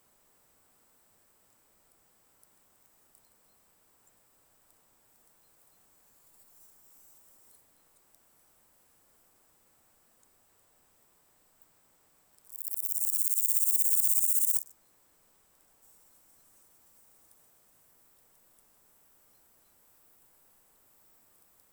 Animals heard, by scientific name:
Omocestus antigai